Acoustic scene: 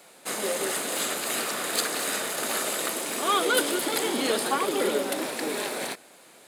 residential area